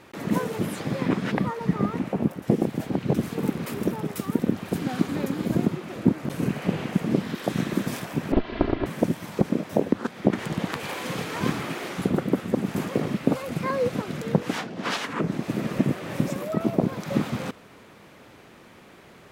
Mysounds gwaetoy sea and wind
Recordings made on a sound walk near Lake Geneva
nature, Switzerland, TCR